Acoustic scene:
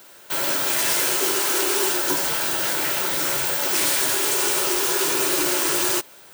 restroom